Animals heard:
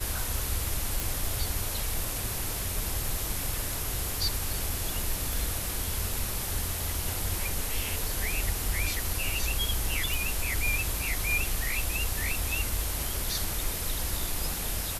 Erckel's Francolin, Hawaii Amakihi, Red-billed Leiothrix